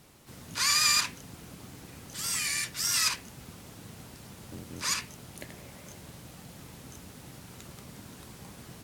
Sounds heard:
camera, mechanisms